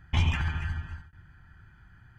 STAB 034 mastered 16 bit
A short electronic spacy effect lasting exactly 1 second. Created with Metaphysical Function from Native
Instruments. Further edited using Cubase SX and mastered using Wavelab.
effect, electronic